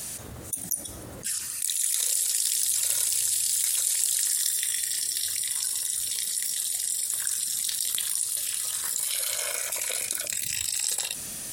Hose water flowing. This sound could be used for manything from the sound of a garden hose to a stream.
field-recording, hose, ripple, splash, stream, water